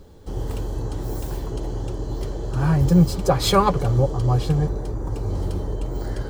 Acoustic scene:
car